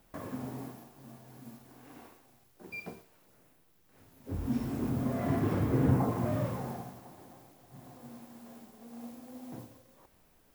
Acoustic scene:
elevator